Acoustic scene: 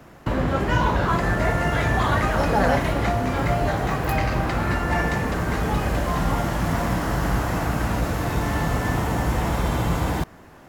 subway station